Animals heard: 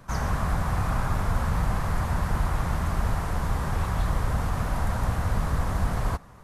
Yellow Warbler